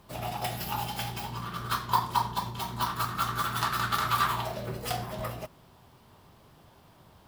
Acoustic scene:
restroom